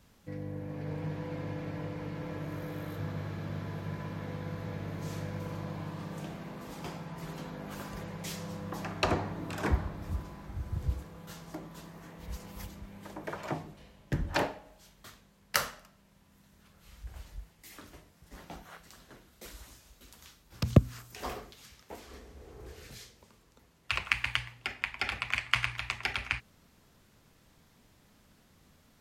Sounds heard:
door open close, footsteps, keyboard typing, light switch, microwave